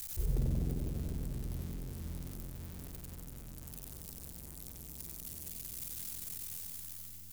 A deep hit with echo, perfect for trailer, drama or suspense. A classic. Commonnly used in blockbuster, made with vst.